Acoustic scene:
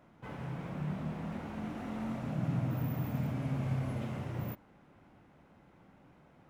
street